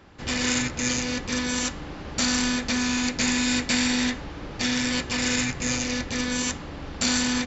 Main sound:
slide rail